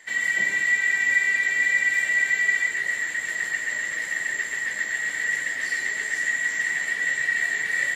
Tropical Forest Sunset Anmbient
Field-recording of a sunset in Minca, Colombia. The insect that is singing is call "las chicharras", they sing by the sunset. Record on July 2020 with Dictaphone on an iPhone 5.
SF Sounds Fiction
chicharras, Colombia, de, forest, insects, jungle, Marta, Minca, nature, Nevada, Santa, Sierra, Sunset, tropical